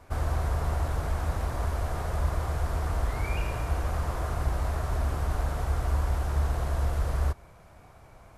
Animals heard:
Great Crested Flycatcher